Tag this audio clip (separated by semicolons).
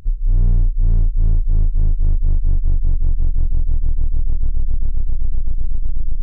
140-bpm; audacity; bass; down; loop; low; pitch-shift; power; power-down; sine; sub; sub-bass; tech; technology; wobble